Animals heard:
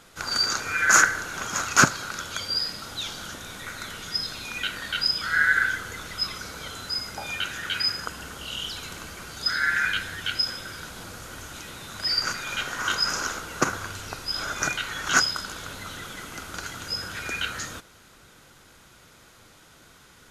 Apapane, Omao